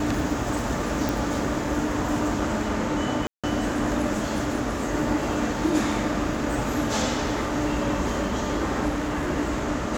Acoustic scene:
subway station